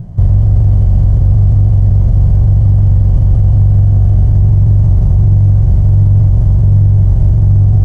The laundrymachine
Microfone on top of a working laundry machine. No start or stop sounds.
laundry, Laundry-machine, machine, water